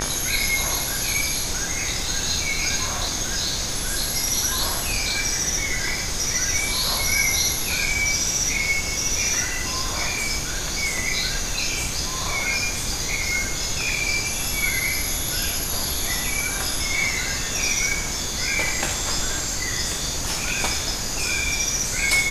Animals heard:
Amazonian Barred-Woodcreeper, Dull-capped Attila, Spix's Guan, White-necked Thrush